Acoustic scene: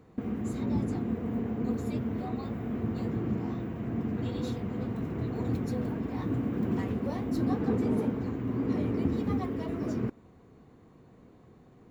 subway